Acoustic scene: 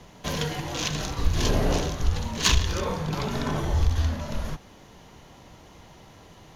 cafe